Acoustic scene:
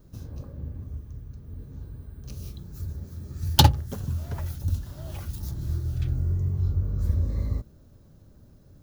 car